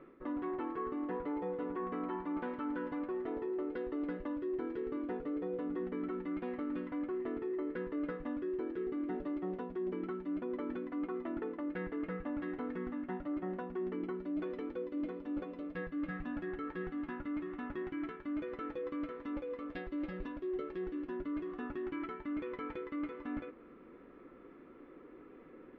I'm so plucked
Sampled plucked instruments combined in my music software for a song I was writing.